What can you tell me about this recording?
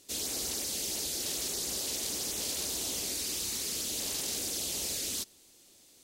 This sample is part of the “Wind” sample pack. Created using Reaktor from Native Instruments. This is a slowly evolving wind from outer space. More like a drone.